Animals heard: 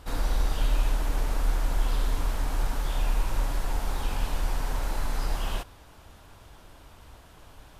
Ovenbird, Red-eyed Vireo